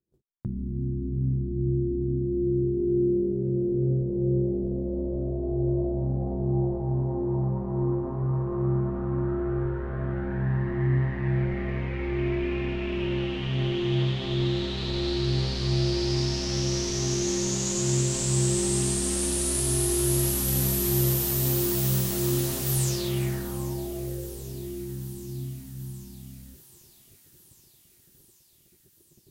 White wave
Made on a Waldorf Q rack.
ascending, drone, synthesizer, whitenoise